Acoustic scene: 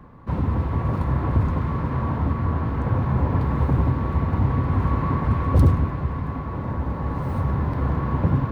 car